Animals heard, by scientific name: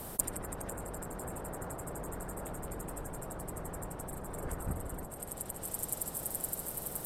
Tettigettalna argentata